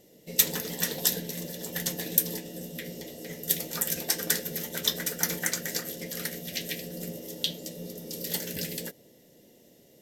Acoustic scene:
restroom